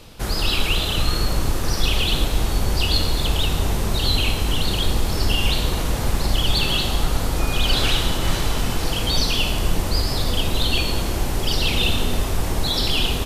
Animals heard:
Eastern Wood pewee, Hermit Thrush, Red-eyed Vireo